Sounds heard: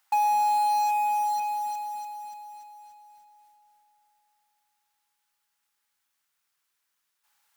mallet percussion, percussion, musical instrument, music